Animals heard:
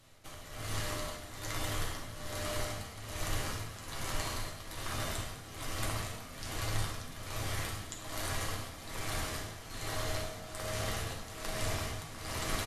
Black-capped Chickadee